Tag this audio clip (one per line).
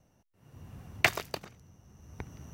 earth
field-recording
rock